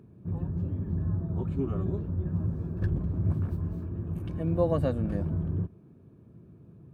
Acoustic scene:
car